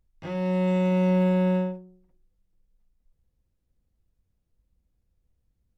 Part of the Good-sounds dataset of monophonic instrumental sounds.
instrument::cello
note::F#
octave::3
midi note::42
good-sounds-id::4316